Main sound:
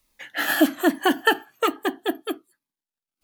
laughter